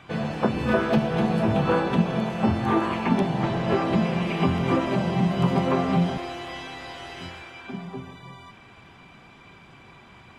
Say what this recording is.
Drum Vocoder Sample Soundscape Background